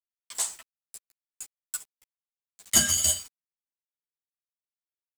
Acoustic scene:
kitchen